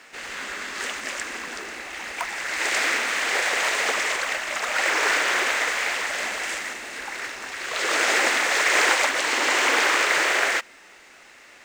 Waves-BlackForest-Mst2-1644
Recorded waves on the shore at lake Sam Rayburn in the Black Forest community on April 4, 2010, around 7 to 9 pm. Used a Marantz PMD661 with 2 Rode NT1A mics. Had issues with a *lot* of boats on the lake and several airplanes passing over. Tried a new approach in post processing with using side-chained dynamic eq plugins to handle frequency pegs from boats and planes alike. Figured it would be nice to just drop those frequencies down a good bit when they peak over a certain level, then let everything come back up when the pegs disappear. Worked like a charm. Very interesting ways to handle pegged frequencies instead of trying to hammer them all down individually with narrow-band EQ for small periods of time. Anyhow, side-chained dynamic eq seems to more efficiently let the sounds "breathe" as the airplane and boat motors change frequency and intensity. Not much less headache than hammering all the pegs down manually, but it certainly sounds more fluid for the most part.